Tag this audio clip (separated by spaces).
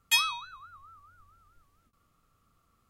boing funny comedic comedy flexatone